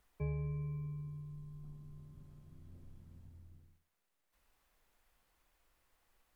Bell-like resonance with few overtones